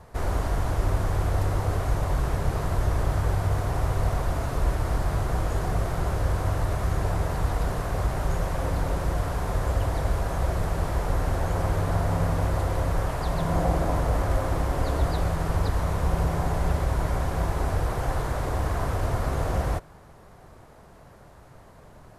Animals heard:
American Goldfinch